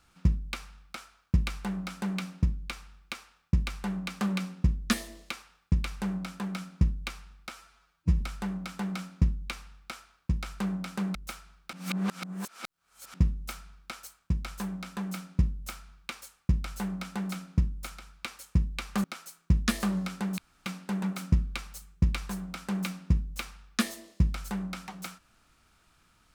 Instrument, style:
drum kit, afrocuban